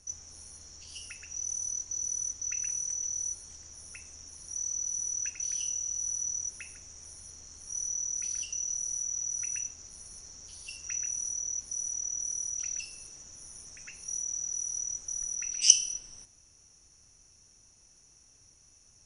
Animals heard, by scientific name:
Dendropsophus minutus, Leptodactylus podicipinus